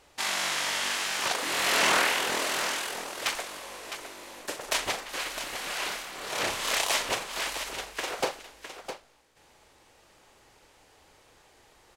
twistedwooshes-plastic1
Abstract wooshes made from sound of stepping onto plastic bottle. Heavily processed in HourGlass.
abstract, crazy, FX, glitch, mind-bend, processed, whoosh